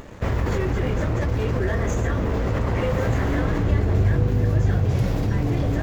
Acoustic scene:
bus